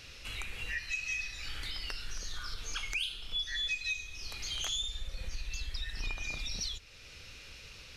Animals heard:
Iiwi, Warbling White-eye